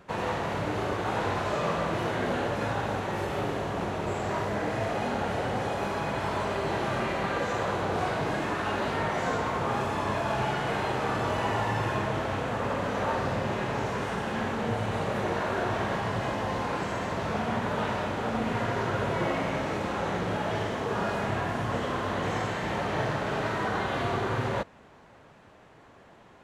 Recorded with an indirect view of a busy hub of pubs and clubs playing all arabic music. The soundscape is that of distant Music, People and General ambience at night.
Location Beirut-lebanon Hamra indoor hall.
Used stereo shoeps into a 788 Sound devices recorder.